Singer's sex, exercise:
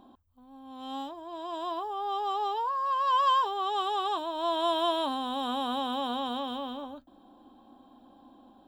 female, arpeggios